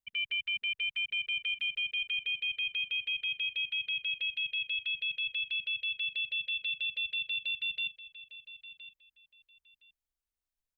A Increasing target lock tone I generated for a personal project. It is Rough and meant to be tweaked for your needs. Sound is supposed to emulate an electronic weapon lock sound.